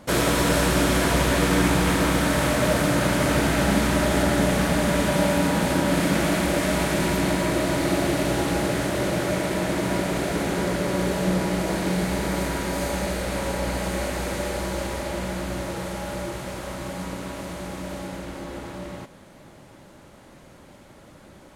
a street cleaning car in Kiel-Gaarden (Germany)